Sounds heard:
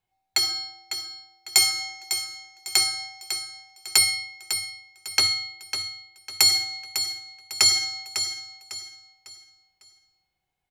hammer, chink and clink, tools, glass